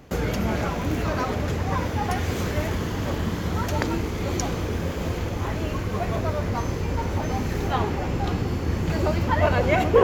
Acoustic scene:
residential area